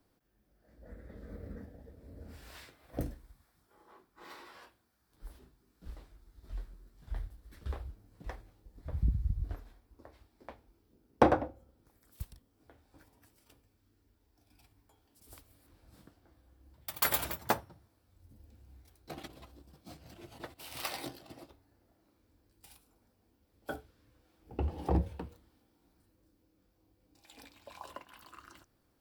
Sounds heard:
cutlery dishes, footsteps